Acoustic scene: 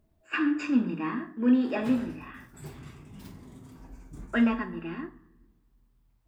elevator